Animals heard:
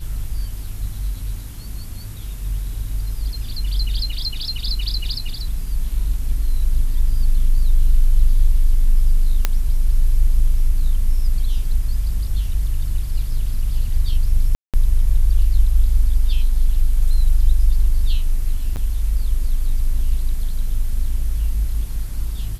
Eurasian Skylark, Hawaii Amakihi